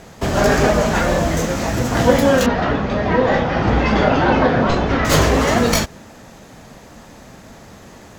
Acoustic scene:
restaurant